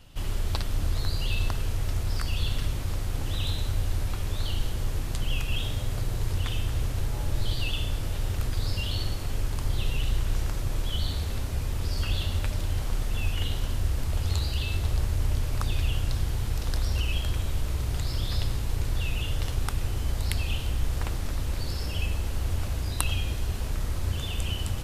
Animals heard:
Red-eyed Vireo